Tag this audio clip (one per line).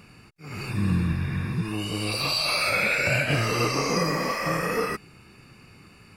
monster
horror
dead-season
voice
zombie
solo
undead
groan